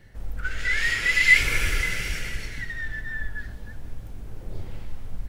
Viento silbido 1
Sound generated by the appearance of the air in outdoor. Sluggish intensity level.